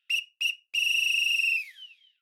coach whistle 16 three short short fall
A coach whistle recorded indoors in a quiet room using a Audio-Technica BP4029 MS Shotgun Mic into a Focusrite Scarlett 18i20 Gen 2. Only the center channel was used. Samples were cleaned up with spectral noise filtering in iZotope RX. They were trimmed, faded, and peak normalized to -3dB by batch process in Adobe Audition. No EQ or compression was applied.
Sound Design, Music Composition, and Audio Integration for interactive media. Based in Canberra, Australia.
three, whistle, short, fall, coach